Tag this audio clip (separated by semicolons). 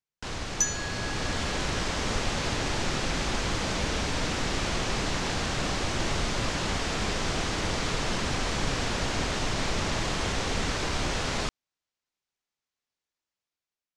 Ab; A-flat; bell; bells; bright; G; G-sharp; hand; instrument; percussion; single